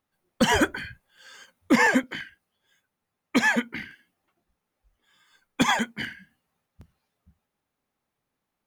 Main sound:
cough